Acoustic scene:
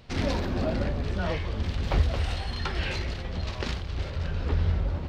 bus